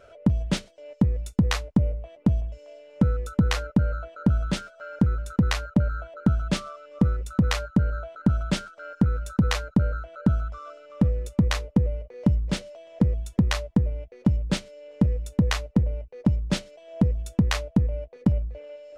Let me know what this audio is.
This is a loopable sample that contains both rhythmic and a melody components. It is even possible to cut out some sub-loops from it, as there are distinct melody phrases.Made in Reason.
120bpm, drum, loop, loopable, melody, music, nice, rhythm, rhythmic